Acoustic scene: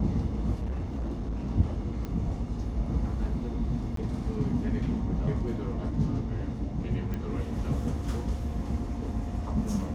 subway